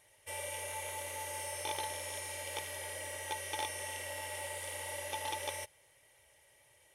Seagate U5 - 5400rpm - Slow Spinup - BB
A Seagate hard drive manufactured in 2000 close up; spin up, writing, spin down.
(ST340823A)
disk, machine, drive, hard, hdd, seagate, rattle, motor